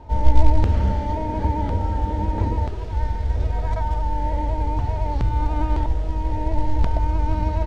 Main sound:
mosquito